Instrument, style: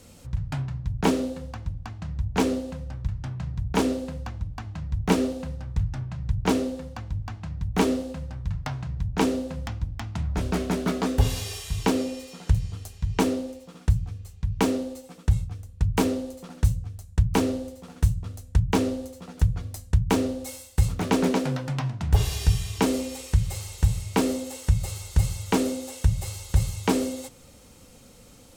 drum kit, rock